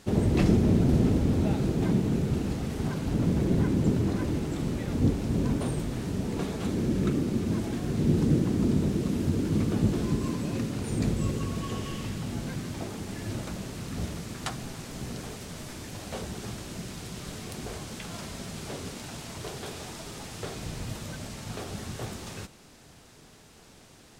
Slight rain and storm (recorded from the window)
field-recording, lightning, nature, rain, rumble, shower, storm, thunder, thunder-storm, thunderstorm, weather, wind